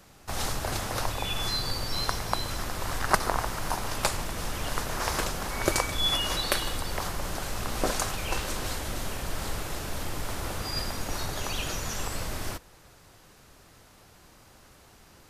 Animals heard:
American Redstart, Hermit Thrush